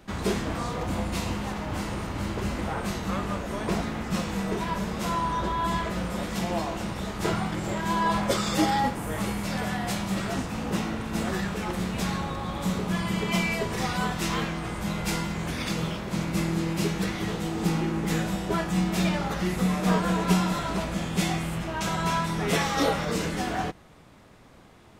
Occupy Toronto St James Park 2 11 Nov 2011
Another clip recorded at the Occupy Toronto base camp in St James Park in downtown Toronto, 11 Nov 2011. You can hear the sounds of the occupy protesters as we walk through the park.
Roland R05 sound recorder and Sennheiser MKE400 stereo microphone.
field-recording, St-James-Park, Toronto, Canada, street-protest, Occupy-Toronto